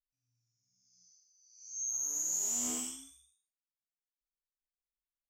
HI, GRAINY SWISH. Outer world sound effect produced using the excellent 'KtGranulator' vst effect by Koen of smartelectronix.
sci-fi, effect, sound, fx, horror